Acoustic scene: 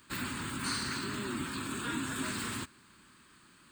park